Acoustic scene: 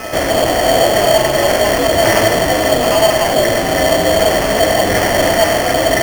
cafe